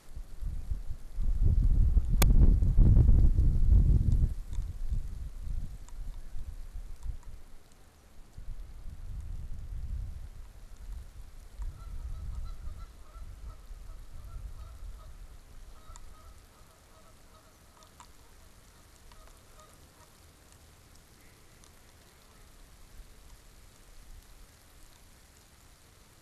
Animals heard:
Canada Goose